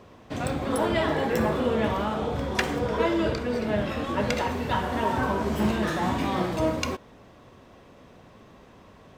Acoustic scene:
restaurant